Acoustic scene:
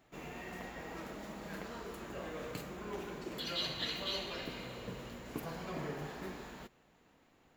subway station